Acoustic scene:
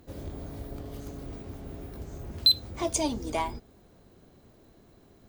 bus